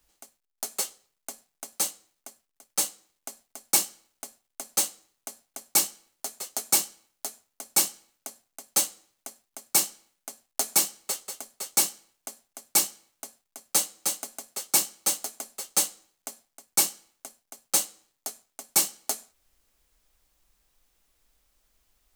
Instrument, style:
drum kit, jazz